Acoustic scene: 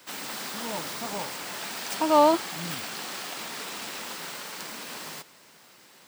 park